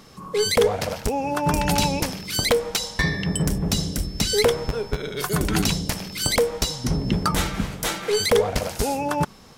Human funk 1
The sounds in this loop are not edited, only volume and/or length, so you hear the raw sounds. I cannot credit all the people who made the sounds because there are just to much sounds used. 124BPM enjoy ;)
groove, loop, strange, weird